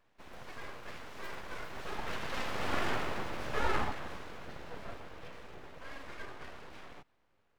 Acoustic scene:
subway station